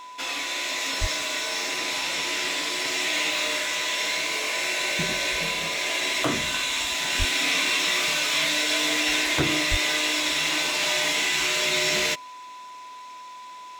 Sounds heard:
vacuum cleaner